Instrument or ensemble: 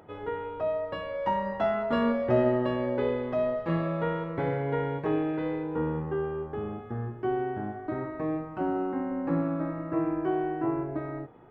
solo piano